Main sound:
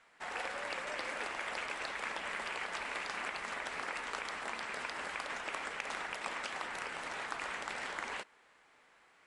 clapping